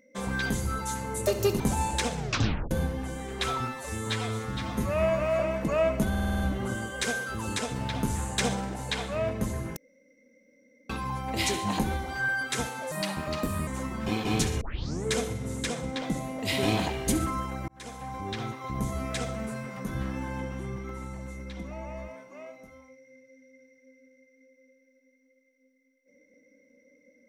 a new gospel
It's like some people getting in a religious state of mind. or something like that...
Made with Roland V-drums and microKorg, recorded with WavePad.